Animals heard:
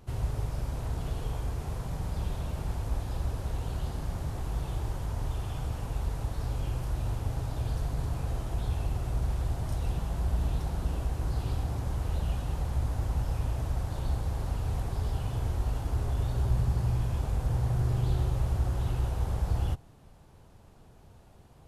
Red-eyed Vireo